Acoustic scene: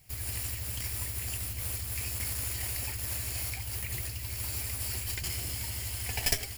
kitchen